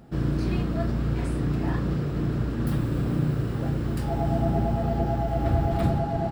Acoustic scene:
subway